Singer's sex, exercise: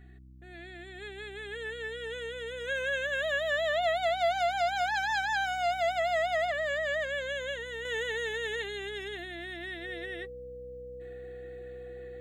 female, scales